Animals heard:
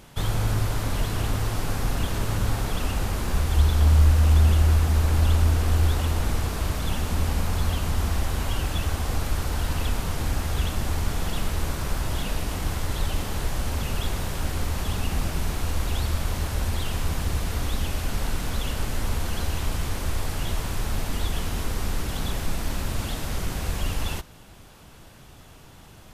Red-eyed Vireo